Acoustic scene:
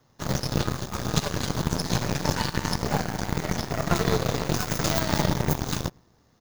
residential area